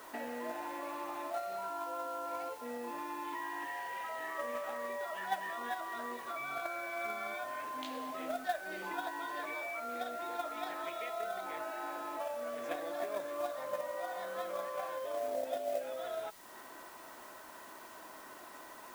scary clown music
effects, sounds, tone